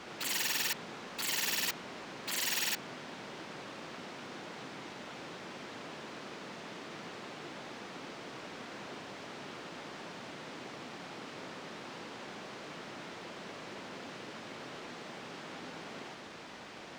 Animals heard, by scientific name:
Rhacocleis lithoscirtetes